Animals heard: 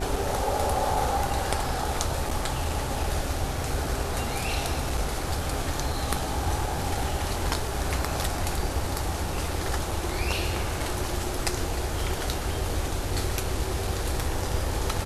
Great Crested Flycatcher